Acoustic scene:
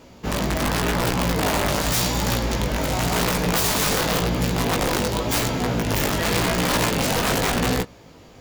cafe